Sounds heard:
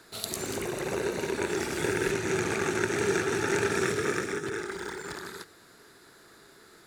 growling, animal